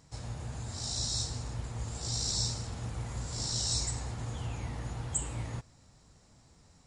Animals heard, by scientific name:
Neotibicen robinsonianus